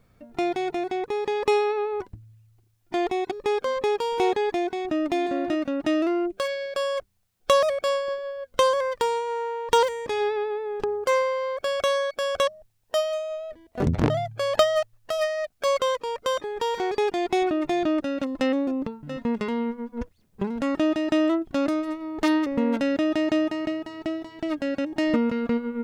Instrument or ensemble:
acoustic guitar